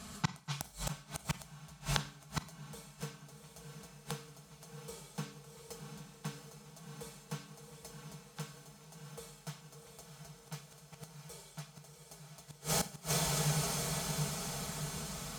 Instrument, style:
drum kit, funk